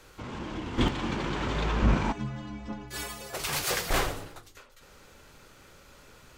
Sound of a truck grinding through some gears, then crashing.
Source audio from Cameron Johnson and SageTyrtle: